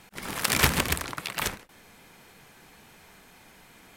CEREAL SOUNDS - 44
clean audio recorded in room ambience
breakfast, foley